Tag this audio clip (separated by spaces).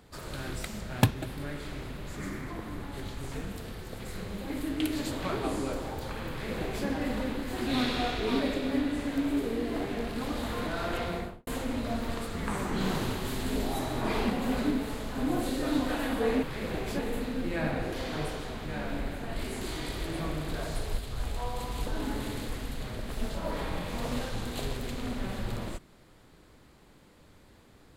city atmosphere ambient soundscape ambience